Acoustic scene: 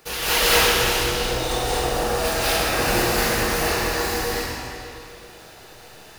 elevator